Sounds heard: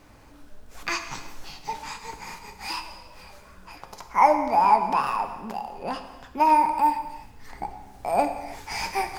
speech, human voice